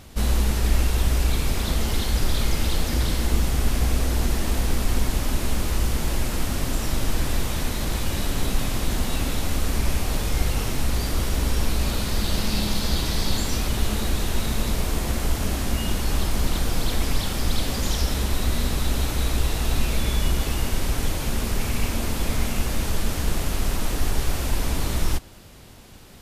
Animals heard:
Black-capped Chickadee, Hermit Thrush, Ovenbird